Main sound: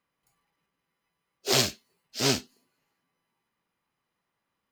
sniff